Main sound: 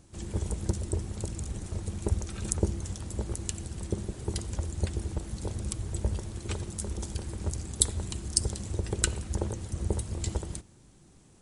fire